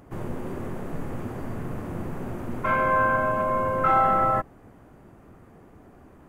Ambience and Hourly Bell Chimes - UA
-University of Arizona main strip ambience, plus hourly bell chime at 6PM near end of audio recording.